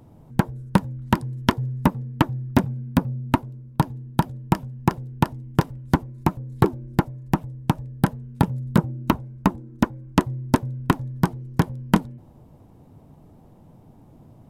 playing the drum
tocando no tambor
Gravado para a disciplina de Captação e Edição de Áudio do curso Rádio, TV e Internet, Universidade Anhembi Morumbi. São Paulo-SP. Brasil.
beat, beating, drums